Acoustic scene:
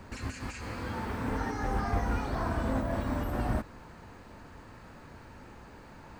park